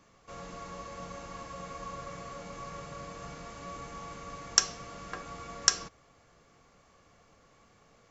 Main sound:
valve